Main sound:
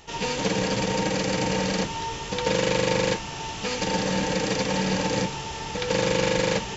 slide rail